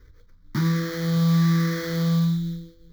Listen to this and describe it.
Part of the Good-sounds dataset of monophonic instrumental sounds.
instrument::cello
note::E
octave::3
midi note::40
good-sounds-id::4281